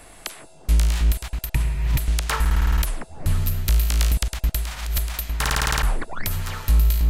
Glitch Loop 2
glitch, house, kick, snare, bpm, dubstep